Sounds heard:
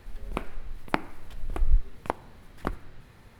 walk and footsteps